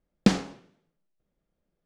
BNSE SNARE 003
Various snare drums, both real and sampled, layered and processed in Cool Edit Pro.
drum, processed, sample, snare